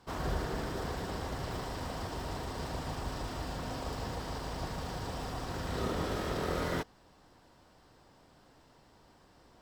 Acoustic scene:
street